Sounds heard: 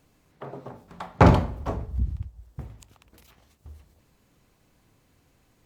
door open close, footsteps